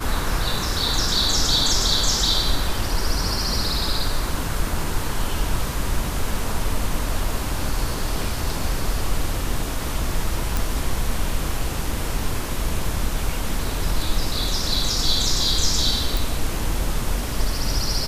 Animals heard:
Dark-eyed Junco, Ovenbird, Pine Warbler